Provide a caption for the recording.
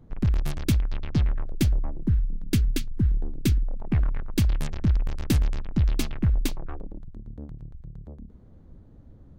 Synth Arpeggio Loop 18 - 130 bpm
Synth Arpeggio 01
Arpeggio Loop.
Created using my own VSTi plug-ins